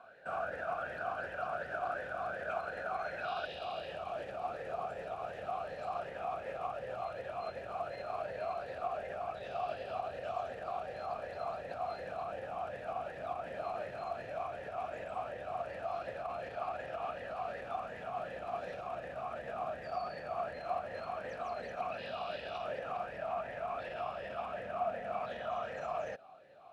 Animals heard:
Blue Jay, Nashville Warbler, Red-winged Blackbird, unidentified bird